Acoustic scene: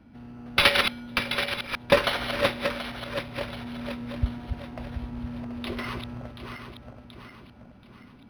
kitchen